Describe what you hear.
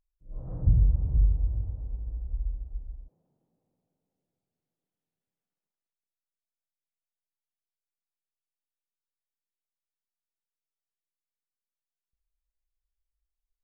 Impact Boom 7
boom, impact, thud